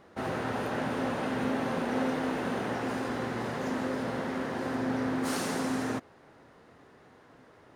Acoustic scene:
subway station